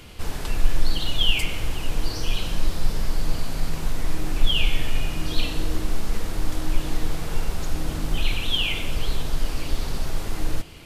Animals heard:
American Robin, Black-throated Blue Warbler, Pine Warbler, Red-eyed Vireo, Veery, Wood Thrush